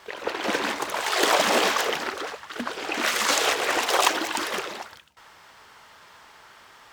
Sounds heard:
splash and splatter, liquid